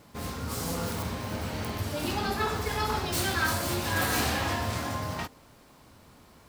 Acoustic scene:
cafe